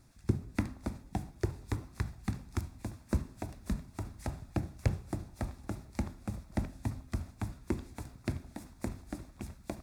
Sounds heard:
run